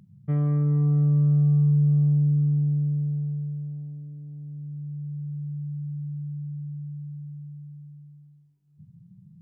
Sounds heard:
guitar, plucked string instrument, musical instrument, music